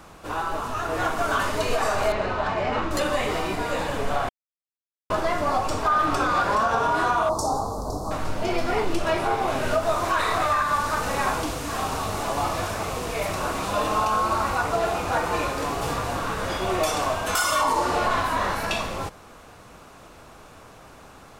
Restaurant amb1
Stereo recording of restaurant ambiance in Hong Kong. The restaurant was busy. The workers were packing the used chopsticks, spoons and bowls into a big plastic bucket. Hong Kong people love to stay and chat in restaurants after meals. Recorded on an iPod Touch 2nd generation using Retro Recorder with Alesis ProTrack.